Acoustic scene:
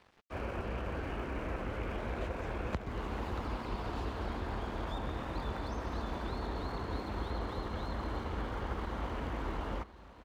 park